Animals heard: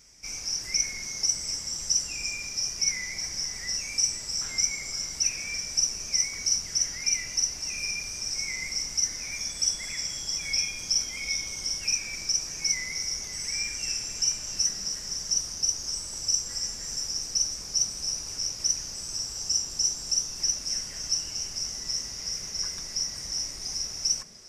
Amazonian Grosbeak, Black-faced Antthrush, Buff-breasted Wren, Hauxwell's Thrush